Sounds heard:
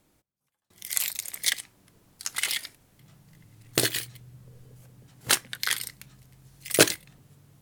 keys jangling, domestic sounds and home sounds